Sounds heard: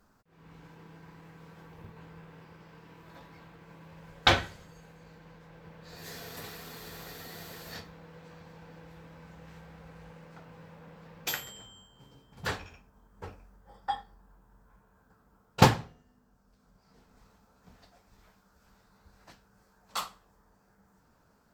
cutlery dishes, footsteps, light switch, microwave, running water, wardrobe drawer open close